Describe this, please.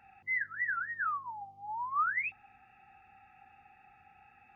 Cartoon spin
Sound of something spinning around, fit for cartoon sequences. Actually just a simple recording of my whistling.
dizzy, comedy, funny, spin, whistle, spinning, cartoon, silly